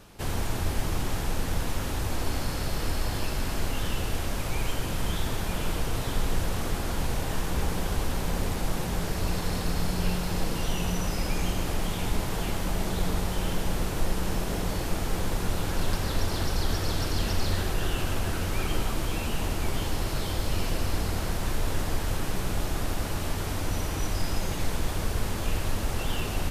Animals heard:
American Robin, Black-throated Green Warbler, Ovenbird, Pine Warbler